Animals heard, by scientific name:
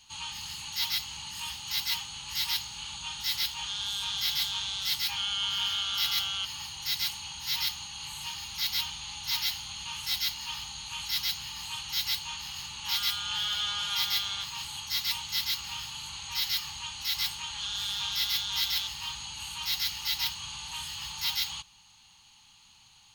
Pterophylla camellifolia